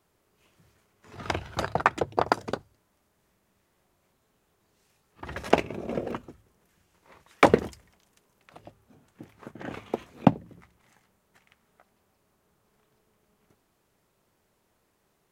Sorting Stones
A stereo field recording of sorting a pile of building stones to facing stone and fillers. Alternative title "Crap pile of stones". Rode NT-4 > FEL battery pre-amp > Zoom H2 line-in.